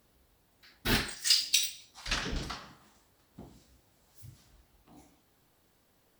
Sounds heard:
door open close, keychain